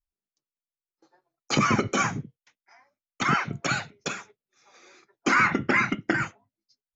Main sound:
cough